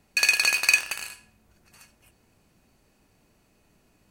prise de son fait au couple ORTF de bombe de peinture, bille qui tourne